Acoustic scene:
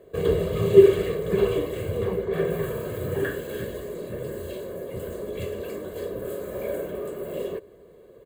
restroom